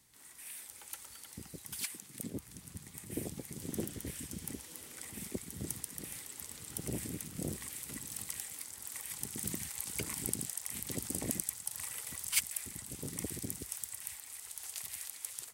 Bike On Grass OS
Mountain-Bike Pedalling Grass
Grass, Mountain-Bike, Pedalling